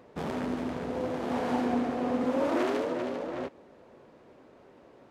ESERBEZE Granular scape 17
16.This sample is part of the "ESERBEZE Granular scape pack 2" sample pack. 4 minutes of weird granular space ambiance. A space race.
effect, granular, soundscape, drone, reaktor, electronic, space